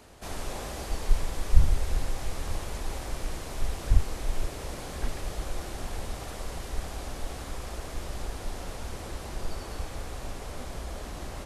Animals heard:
Red-winged Blackbird